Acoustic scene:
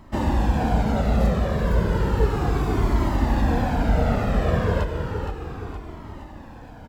street